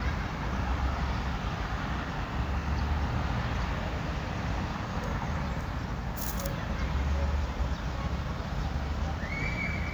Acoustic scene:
residential area